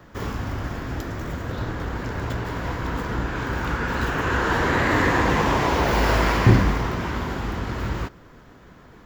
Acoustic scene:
street